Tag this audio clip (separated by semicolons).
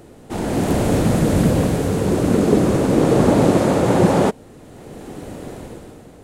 ocean; waves; field-recording; spain; coast; beach